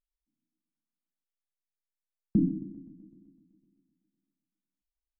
Beat loop Fx
Beat loop,silenth1 sound.
synth, beat, loop, original, ambient, sound, noise, electronic, fx